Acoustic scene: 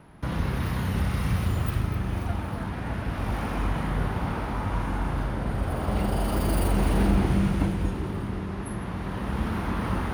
street